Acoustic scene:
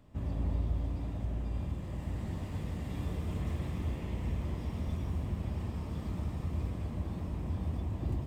bus